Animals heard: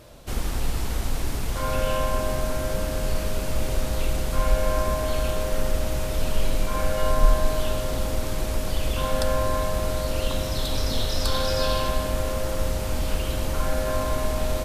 Ovenbird, Red-eyed Vireo